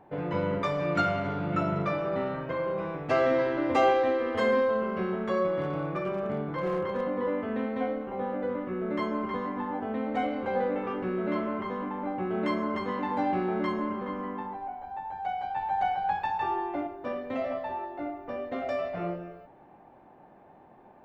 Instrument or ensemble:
solo piano